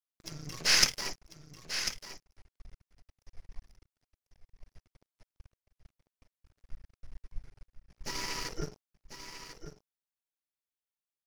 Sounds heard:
printer, mechanisms